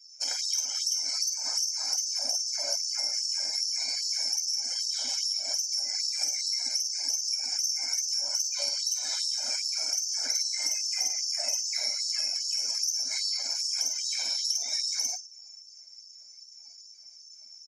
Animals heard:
Black-capped Becard, Black-faced Antthrush, Black-tailed Trogon, Dusky-capped Greenlet, Hauxwell's Thrush, Plumbeous Pigeon, Thrush-like Wren, unidentified bird